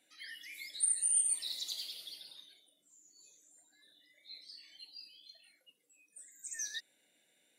Birds singing in the evening forest